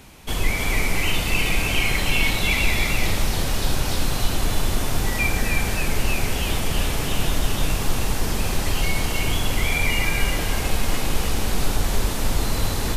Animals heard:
Black-capped Chickadee, Ovenbird, Rose-breasted Grosbeak, Scarlet Tanager, Wood Thrush